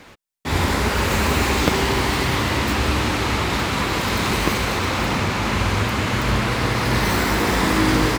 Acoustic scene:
street